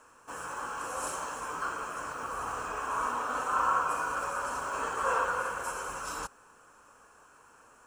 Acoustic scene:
subway station